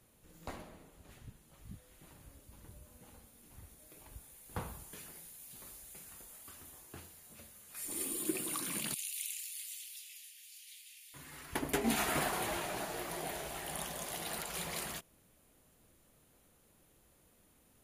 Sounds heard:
footsteps, running water, toilet flushing